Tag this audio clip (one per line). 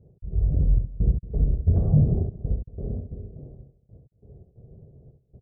abstract
artificial
bleep
computer
digital
effect
electric
future
futuristic
game
glitch
noise
notification
robotics
sci-fi
sfx
sound-design
UI